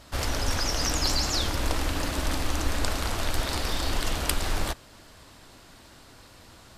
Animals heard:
Chestnut-sided Warbler, Mourning Warbler